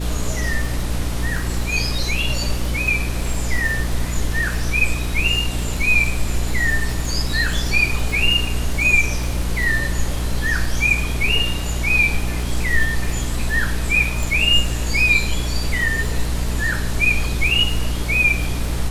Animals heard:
Yellow-backed Oriole